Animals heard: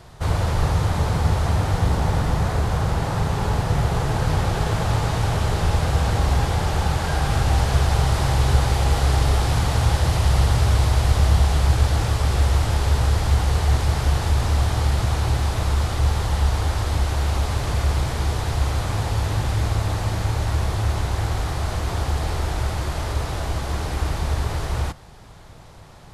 unidentified bird